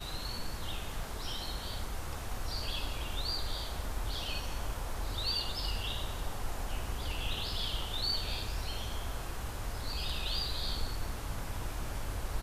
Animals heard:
Eastern Phoebe, Eastern Wood pewee, Red-eyed Vireo, Scarlet Tanager